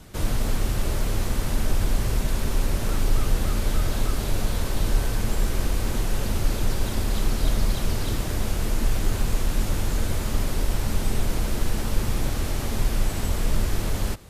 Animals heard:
American Crow, Ovenbird